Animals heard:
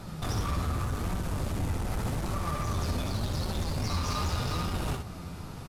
American Goldfinch, Canada Goose, Red-winged Blackbird